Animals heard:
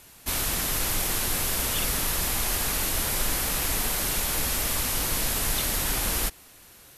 House Finch